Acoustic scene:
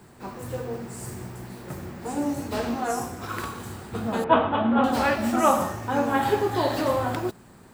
cafe